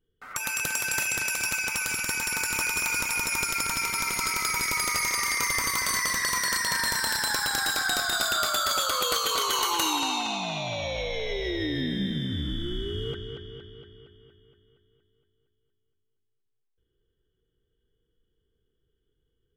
Metal water bottle SFX - percussive pitch fall
Processing a recording from this pack to create a percussive sound that slowly falls in pitch.
Effect, Percussive, Percussion, Dark, Eerie, Pitched, Fall